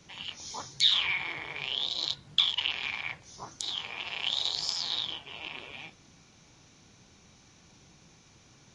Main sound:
cat meow